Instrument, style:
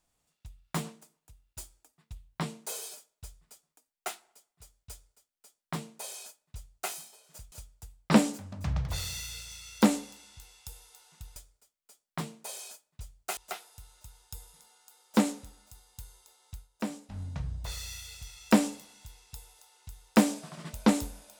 drum kit, blues